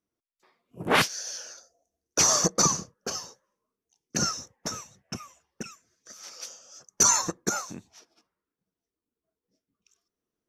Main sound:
cough